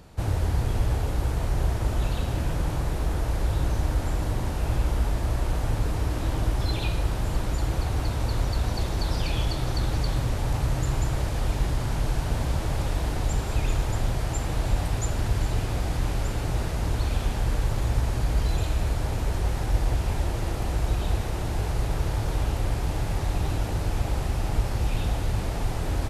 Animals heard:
Black-capped Chickadee, Ovenbird, Red-eyed Vireo